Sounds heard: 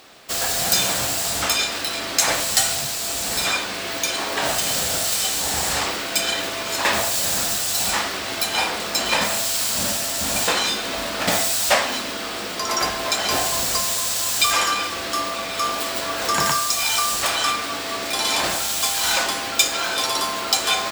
cutlery dishes, phone ringing, vacuum cleaner